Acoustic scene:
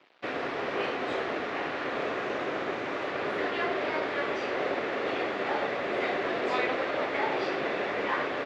subway